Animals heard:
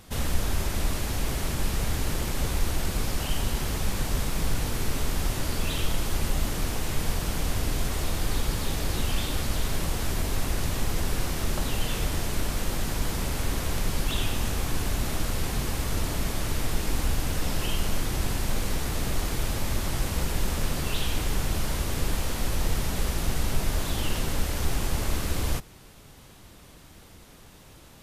Ovenbird, Red-eyed Vireo